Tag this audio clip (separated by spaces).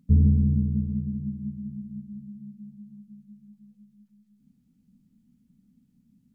drum velocity multisample tom 1-shot